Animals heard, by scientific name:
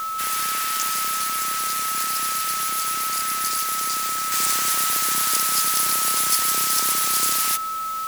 Leptophyes punctatissima